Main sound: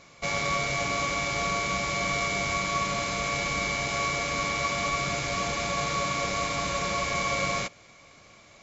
pump